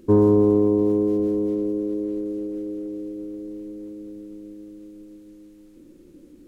G#, on a nylon strung guitar. belongs to samplepack "Notes on nylon guitar".
nylon, strings